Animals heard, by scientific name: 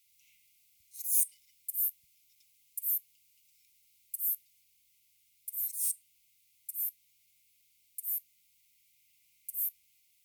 Ephippiger diurnus